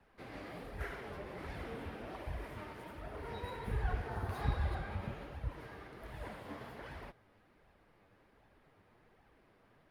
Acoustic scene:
subway station